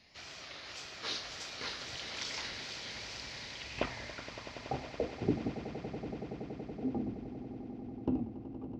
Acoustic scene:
kitchen